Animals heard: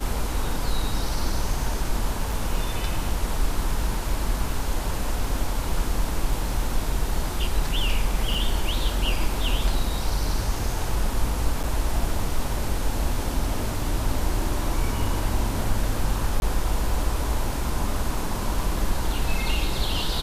Black-throated Blue Warbler, Scarlet Tanager, Wood Thrush